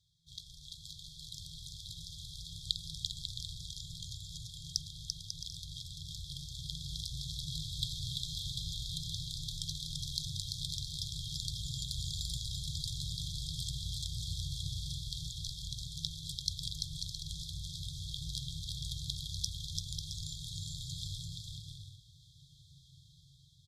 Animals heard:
American Crow, American Robin, Blackburnian Warbler, Great Crested Flycatcher